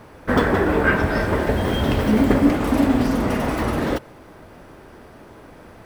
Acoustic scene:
subway station